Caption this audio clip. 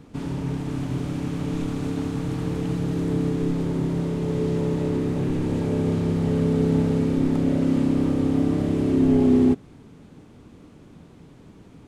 Ocean water on the rocks of the Maine coast, with occasional seagulls in the background. A fishing boats passes from L to R starting at about 1:50.